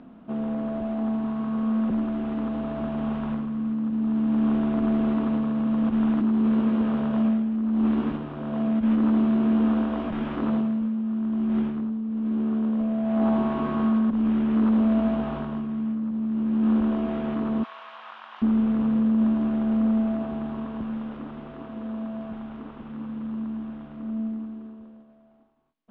Scifi Synth Drone 305
From series of scifi effects and drones recorded live with Arturia Microbrute, Casio SK-1, Roland SP-404 and Boss SP-202. This set is inspired by my scifi story in progress, "The Movers"
arturia, casio, drone, dronesound, microbrute, noise, roland, sk-1, sp-202, sp-404, synthesizer